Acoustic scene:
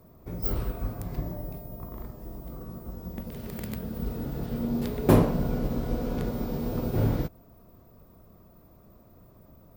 elevator